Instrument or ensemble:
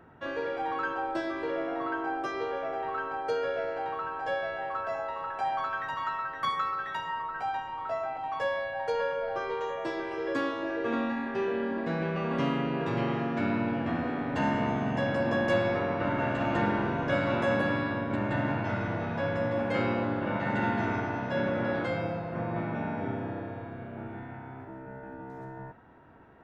solo piano